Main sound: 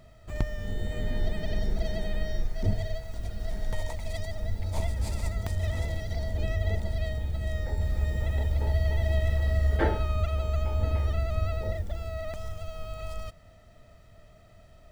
mosquito